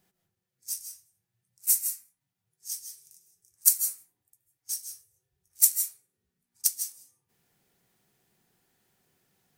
Salsa Eggs - Brown Egg (raw)
These are unedited multihit rhythm eggs, and unfortunately the recording is a tad noisy.
rhythm, percussion, samples, latin, multi-hit, plastic, egg